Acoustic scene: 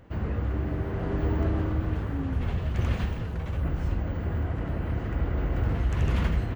bus